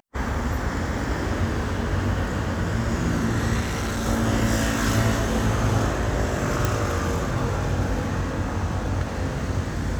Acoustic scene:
street